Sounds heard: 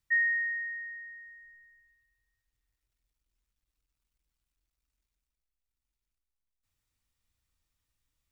piano, keyboard (musical), musical instrument, music